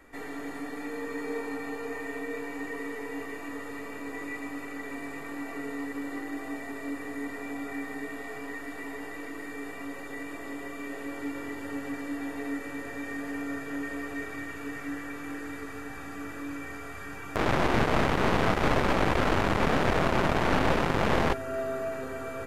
CARBON BASED LIFEFORMS-81
LAYERS 012 - Carbon Based Lifeforms is an extensive multisample package containing 128 samples. The numbers are equivalent to chromatic key assignment covering a complete MIDI keyboard (128 keys). The sound of Carbon Based Lifeforms is quite experimental: a long (over 2 minutes) slowly evolving dreamy ambient drone pad with a lot of subtle movement and overtones suitable for lovely background atmospheres that can be played as a PAD sound in your favourite sampler. The experimental touch comes from heavily reverberated distortion at random times. It was created using NI Kontakt 4 in combination with Carbon (a Reaktor synth) within Cubase 5 and a lot of convolution (Voxengo's Pristine Space is my favourite) as well as some reverb from u-he: Uhbik-A.
drone, experimental, multisample, soundscape